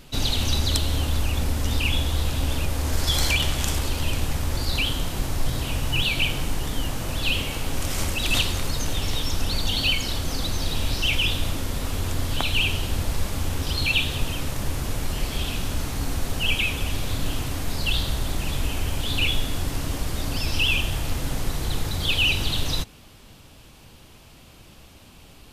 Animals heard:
Indigo Bunting, Ovenbird, Red-eyed Vireo